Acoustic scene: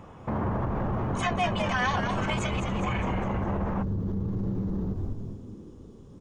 car